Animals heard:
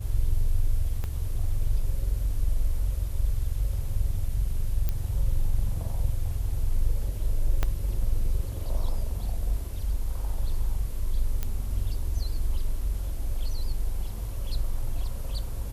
House Finch, Warbling White-eye